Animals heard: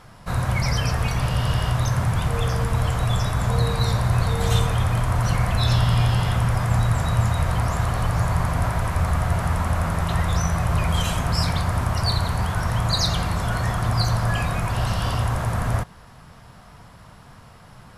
American Goldfinch, Common Grackle, Gray Catbird, Red-winged Blackbird